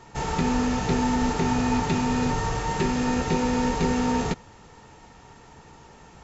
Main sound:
slide rail